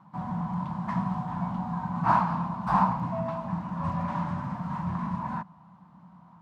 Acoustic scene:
restaurant